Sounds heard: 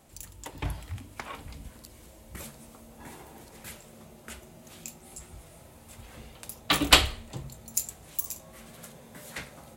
door open close, footsteps, keychain